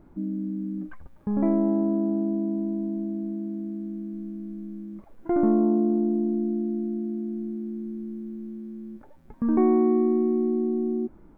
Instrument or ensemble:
electric guitar